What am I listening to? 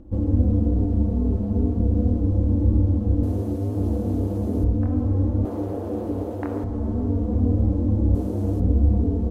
avaruusaluksen-sisatila2-spaceship-interior2
spaceship interior made with nordlead 2 and recorded with vf16. some beeps.